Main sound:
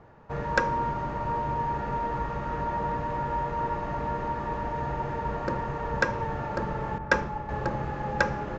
valve